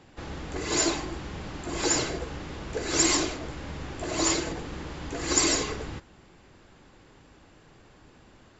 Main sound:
slide rail